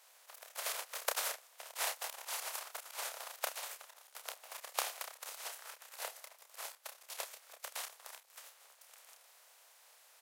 Walking in snow.
field-recording, footsteps, snow